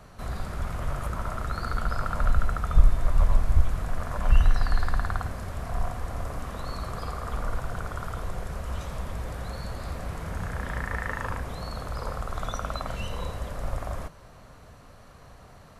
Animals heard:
Common Grackle, Eastern Phoebe